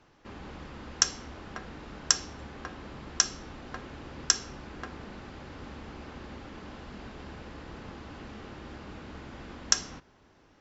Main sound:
valve